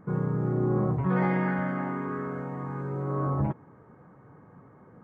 Piandolin chord progression - WET FX VERSION
Mandolin + reversed Piano Chord Progression Loop
D69-E9sus4-Bminor11-Bminor11 played twice @120bpm detuned to 100bpm
This is the mastered file with phaser, chorus, surround reverb, & stereo widening FX baked in.
reverb, phaser, music, Mandolin